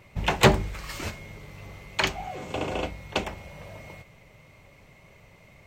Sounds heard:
door open close